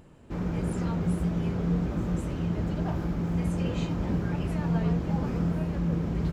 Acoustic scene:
subway